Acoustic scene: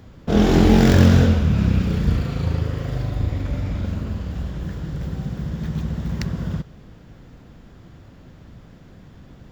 street